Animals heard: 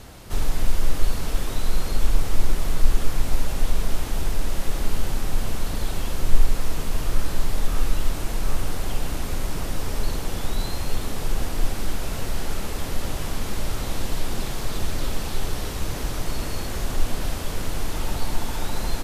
American Crow, Black-throated Green Warbler, Eastern Wood pewee, Ovenbird